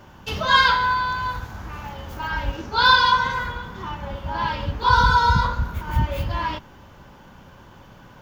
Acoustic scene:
park